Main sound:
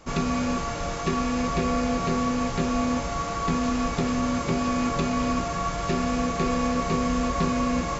slide rail